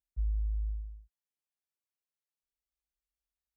Another Psy Goa trance base sample pack. The fist sample is just a spacer.I think it starts at E1. I have never seen a set of Psy base samples on the net, thought I'd put them up. if anyone has a set of sampled bass for Psy / Goa available, please tell me, I'm still learning, so these are surly not as good quality as they could be! Have fun exploring inner space!
electronic, goa, psy, sample, sub, trance